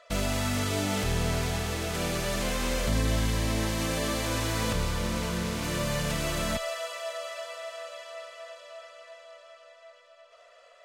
Intro for a song, dance, electro style.
Made with FL Studio, Sylenth1 VST and more